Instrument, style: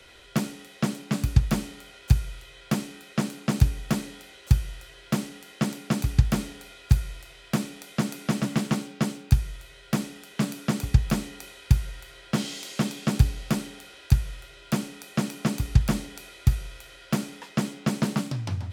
drum kit, rock